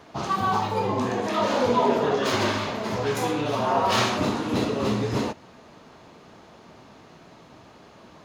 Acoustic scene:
cafe